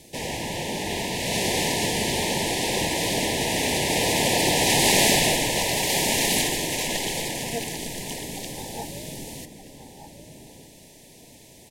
playa:ixtapa:beach:inTheBeach #3
beach, soundscape, water